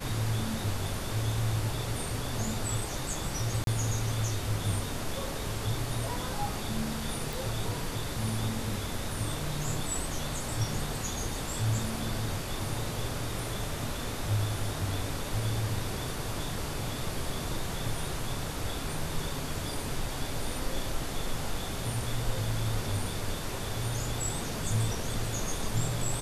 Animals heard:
Chestnut-capped Brushfinch